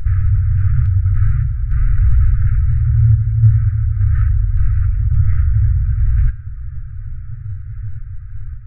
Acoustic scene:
bus